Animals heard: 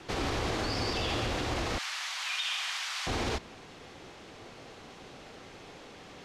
Red-eyed Vireo